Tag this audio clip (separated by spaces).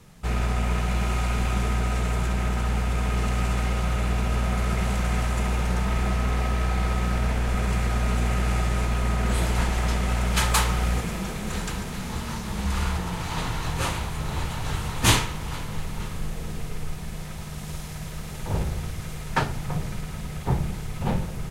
voice wind field field-recording loading load noise truck clicks birds kolding denmark buzz engine forklift trator